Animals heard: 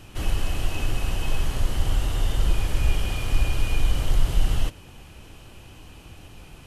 Tufted Titmouse